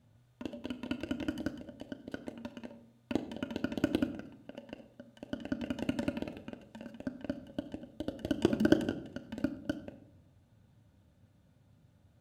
Quiet tapping on a small wooden and hide drum
tap, drops, dripping, percussion, drum, raindrops, rain